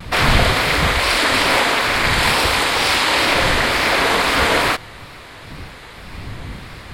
Auchmithie harbour
This recording was made on a sunny day in April, again on the east coast of Scotland at a place called Auchmithie, using the Sony HiMD MiniDisc Recorder MZ-NH 1 in the PCM mode and the Soundman OKM II with the A 3 Adapter. The beach was full of pebbles.